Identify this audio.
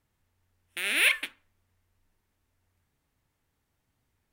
One ascending quack. Produced by Terry Ewell with the "Wacky QuackersTM" given for "Ride the DucksTM."
duck, quack, fake